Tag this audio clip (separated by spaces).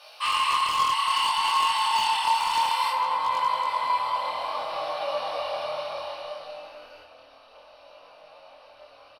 creepy dark eerie film game ghost halloween haunted horror movie nightmare phantom place sinister spooky